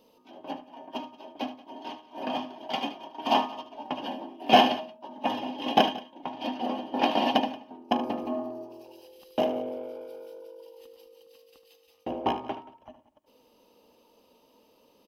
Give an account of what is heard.
A contact microphone recording metal rhythm
metal, noise, rhythm